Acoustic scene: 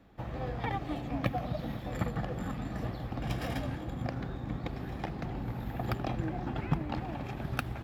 park